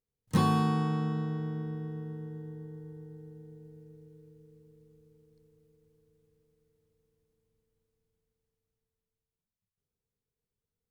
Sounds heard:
acoustic guitar, strum, guitar, plucked string instrument, musical instrument, music